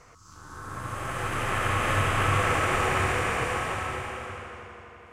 Industrial sweeping sound.
factory, industrial, machine, machinery, mechanical, noise, robot, robotic, sweeping